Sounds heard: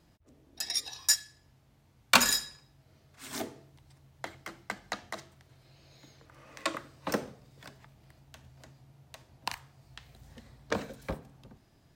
cutlery dishes